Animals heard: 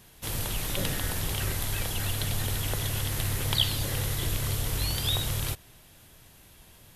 Erckel's Francolin, Eurasian Skylark, Hawaii Amakihi